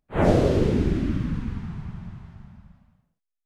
jobromedia-bullet-slowdown
This is an effect when you go into slow motion mode in games like Max Payne, and movies like the Matrix.
matrix, slow-motion